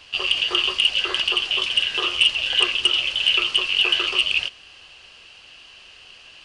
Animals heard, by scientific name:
Boana faber, Physalaemus cuvieri, Scinax perereca, Sphaenorhynchus surdus